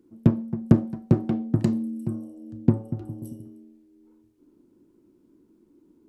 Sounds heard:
tambourine, percussion, musical instrument, music